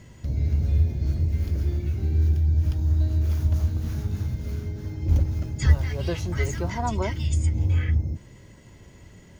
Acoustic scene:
car